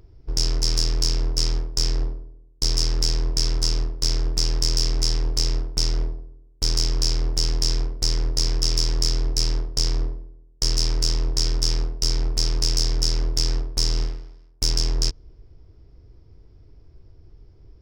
Some recordings using my modular synth (with Mungo W0 in the core)
Synth, Modular, Mungo, Analog, W0